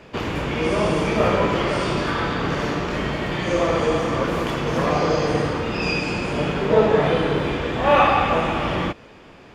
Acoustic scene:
subway station